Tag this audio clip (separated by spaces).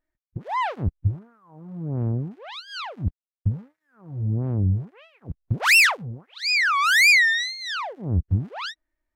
cartoon funny